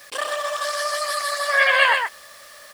sonokids-omni-15
Part of my unfinished pack of sounds for Sonokids, me making some noise with my mouth while shaking my head really fast. Total nonsense.
male, voice, sonokids, mouth